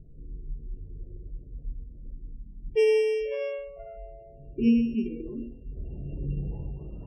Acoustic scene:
elevator